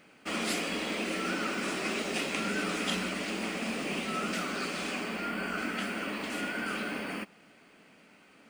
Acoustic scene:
park